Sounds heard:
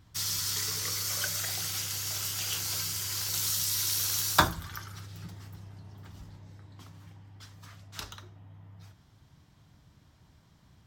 light switch, running water